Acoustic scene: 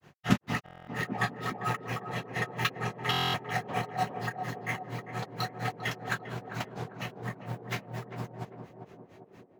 restroom